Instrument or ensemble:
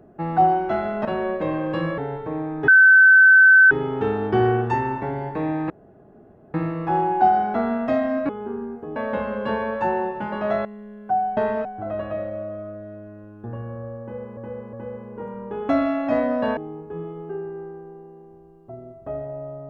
solo piano